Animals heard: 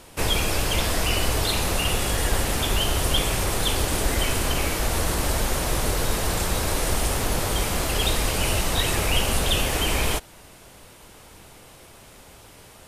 Black-headed Grosbeak